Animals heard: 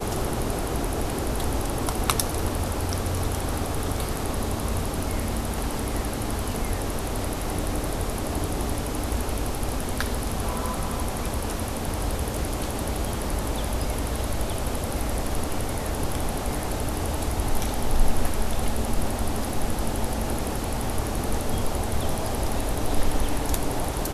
Canada Goose